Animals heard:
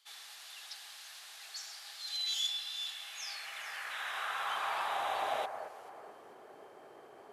Black-capped Chickadee, Common Grackle, Gray Catbird, Red-winged Blackbird